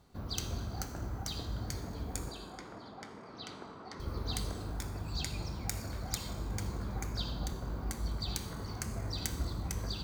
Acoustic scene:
park